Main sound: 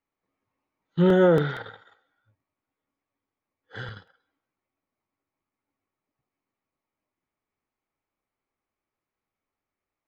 sigh